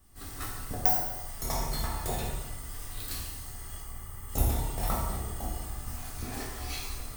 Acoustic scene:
kitchen